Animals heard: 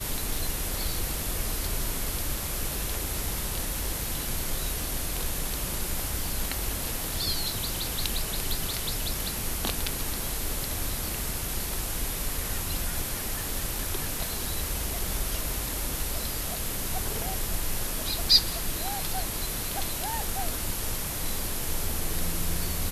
Erckel's Francolin, Hawaii Amakihi